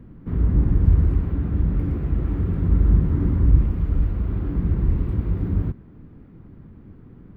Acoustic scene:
car